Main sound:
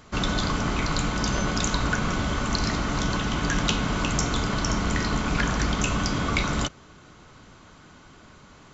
pump